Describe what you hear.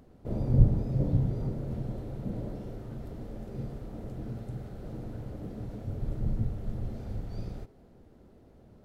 A distant, ominous lightning strike.
Recorded with a Zoom H1.
dark, distant, lightning, loud, ominous, thunder